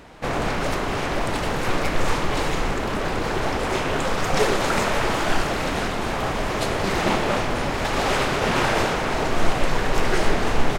on the dam of the Möhne Reservoir
Recording of the waves from one of the two houses on the dam of the Moehne reservoir. I had to shelter there, as the wind was too strong otherwise to do a decent recording. AT835ST microphone and Oade FR-2le recorder.